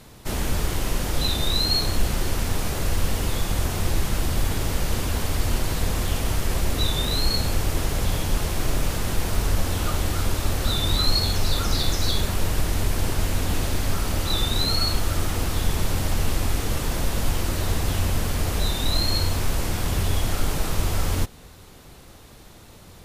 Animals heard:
American Crow, Blue-headed Vireo, Eastern Wood pewee, Ovenbird